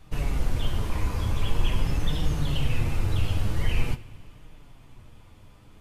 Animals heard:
Black-headed Grosbeak, Hermit Warbler